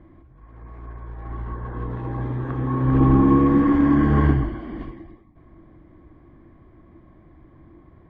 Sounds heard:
race car and auto racing, car, motor vehicle (road), vehicle